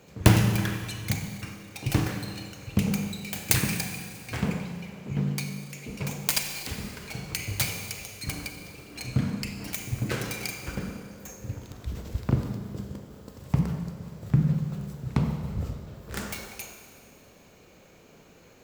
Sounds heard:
cutlery dishes, footsteps